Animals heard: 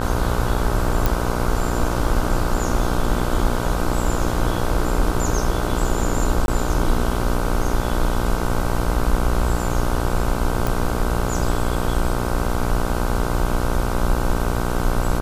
Black-capped Chickadee, Nashville Warbler, Ovenbird